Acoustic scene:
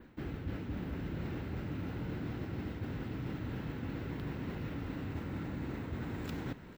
residential area